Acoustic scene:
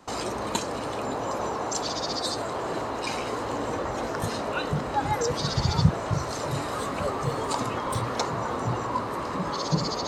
park